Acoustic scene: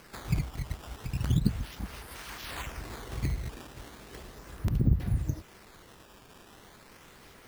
residential area